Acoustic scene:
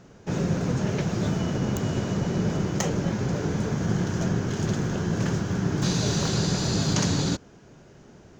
subway